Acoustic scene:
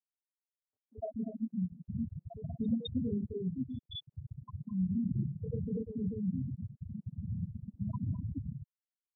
bus